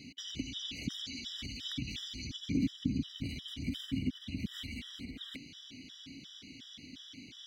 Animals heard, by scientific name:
Neotibicen tibicen